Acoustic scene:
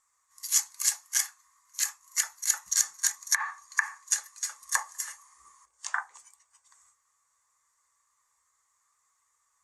kitchen